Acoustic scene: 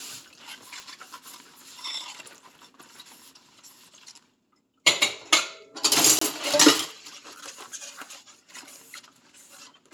kitchen